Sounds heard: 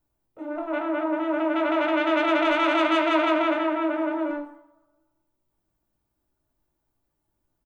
brass instrument, musical instrument, music